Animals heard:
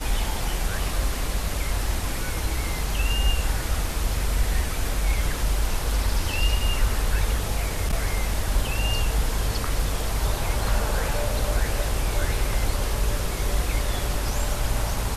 Blue-naped Mousebird